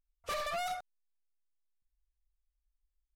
Clown Horn (Single Honk)
Use it in projects that will get much more attention than ours ever will.
cartoon, clown